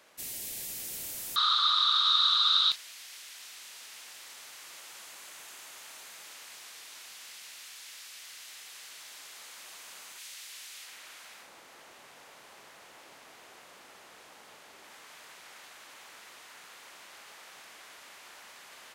testing floiseflower
Testing new plugin on-the-go. Floise Flower is our new powerful tool (standalone/VST) for manipulating sound spaces. Works lovely with noises.